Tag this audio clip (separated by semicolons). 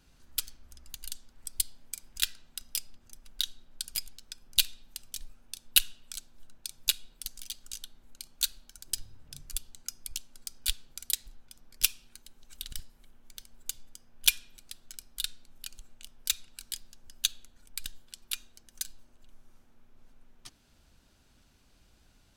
clang; steel